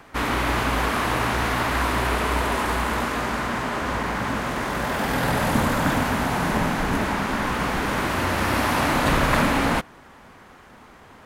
Traffic jam passing from left to right channel.
Polarity: Large (120')